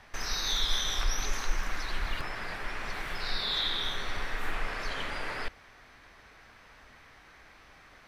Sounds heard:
bird, wild animals, animal